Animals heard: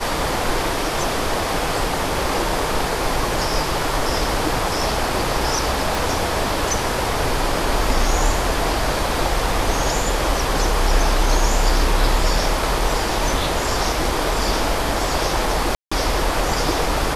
Buff-throated Saltator